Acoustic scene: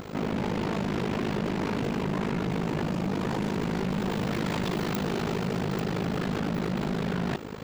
subway station